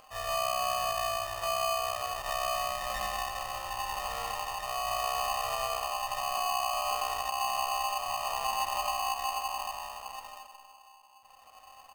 An om element for ambient meditative mixes, etc
monks, chant, ohm, om, meditative, spiritual, meditation, throat